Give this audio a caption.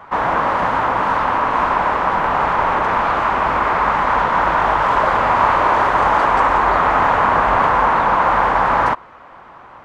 Traffic in the morning in Berlin. Prenzlauer Promenade
town, urban